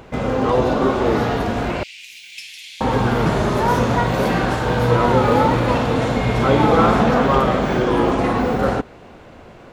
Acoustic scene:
crowded indoor